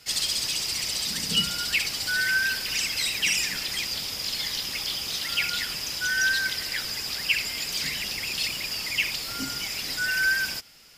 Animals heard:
Black Cuckoo